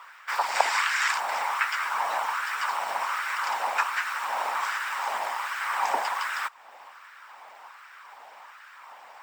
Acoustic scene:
elevator